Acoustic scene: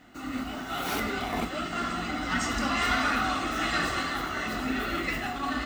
cafe